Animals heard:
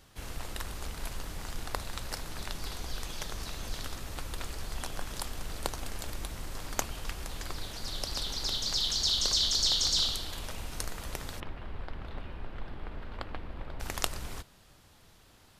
Ovenbird, Red-eyed Vireo